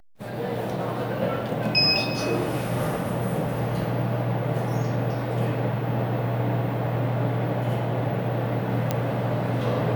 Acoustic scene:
elevator